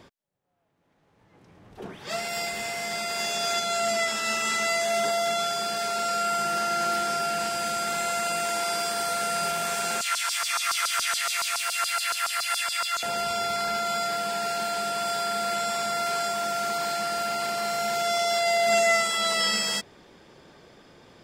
Nike Hercules missile being lowered from launch position. Recorded on August 2, 2008 at launch site SF-88L, one of the hundreds of US Army Nike missile batteries that formed rings around major US cities and other strategic locations from 1954-1974. Nike missiles, which could be equipped with high explosive or moderate-yield nuclear warheads, were intended as last resort defense against Soviet bomber attack.
Site SF-88L is in the Marin Headlands of California (near San Francisco) and has been preserved as a museum staffed by volunteer Nike veterans. The bunker elevator and launch platform have been restored to operating order, and visitors can watch as a missile (sans warhead, we're assured) is raised from underground and into its launch position in less than a minute.